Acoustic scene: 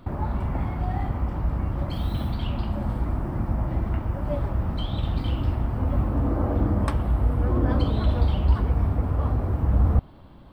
park